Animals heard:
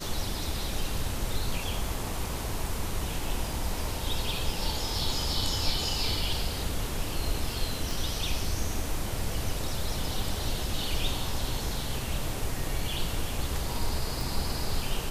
Black-throated Blue Warbler, Ovenbird, Pine Warbler, Red-eyed Vireo, Veery, Yellow-rumped Warbler